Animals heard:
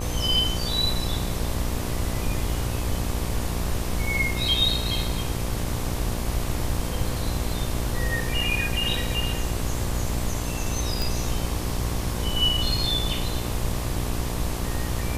Black-and-white Warbler, Black-throated Green Warbler, Hermit Thrush, Mourning Dove